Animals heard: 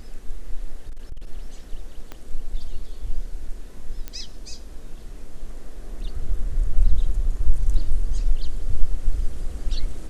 Hawaii Amakihi, House Finch